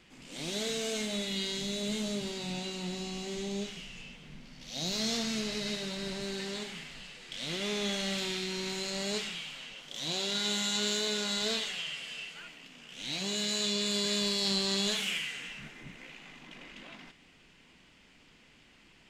Audio of a large tree branch being sawed with a chainsaw near the University of Surrey lake. I have reduced frequencies below 100Hz due to wind interference. The recorder was approximately 20 meters from the chainsaw.
An example of how you might credit is by putting this in the description/credits:
The sound was recorded using a "Zoom H6 (XY) recorder" on 9th February 2018.